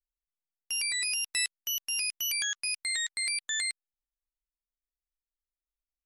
A simple computer music, high beeps.